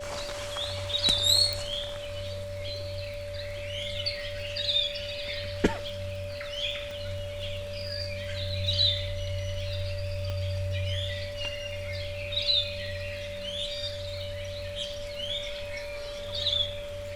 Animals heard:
Apapane, Hawaii Akepa, Iiwi